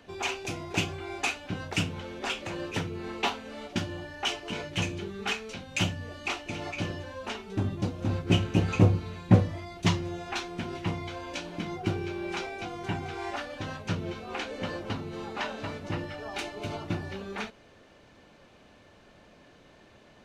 BR 031 VN ethnic
North Vietnamese ethnic music.
Villagers perform north Vietnamese ethnic music, songs and dances.
Recorded in September 2008, with a Boss Micro BR.
ambience, music, people, dance, village, ethnic, Field-recording, North-Vietnam, instruments, drums, Vietnam